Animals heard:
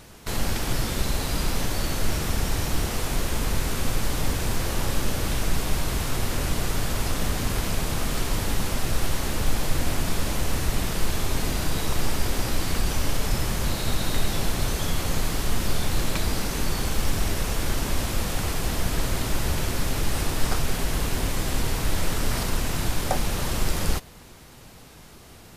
Winter Wren